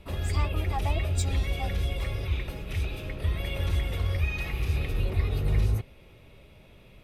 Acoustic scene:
car